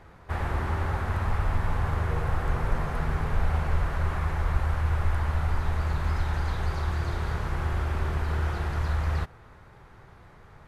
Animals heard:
Ovenbird